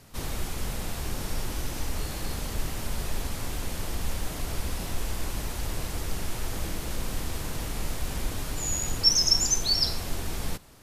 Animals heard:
Black-throated Green Warbler, Brown Creeper